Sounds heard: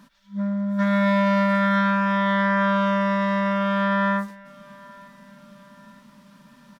wind instrument and woodwind instrument, musical instrument, music